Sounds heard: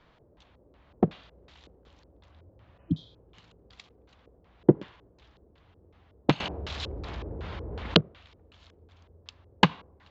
wood